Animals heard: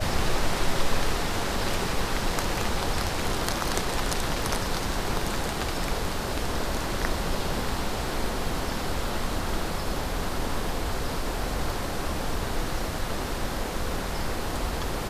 Unknown